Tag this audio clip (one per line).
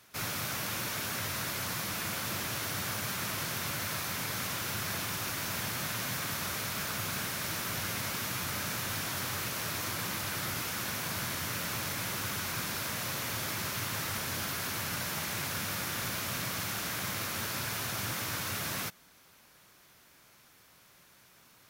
ambient
England
field-recording
Frome
natural-soundscape
nature
river
Somerset
UK
water
weir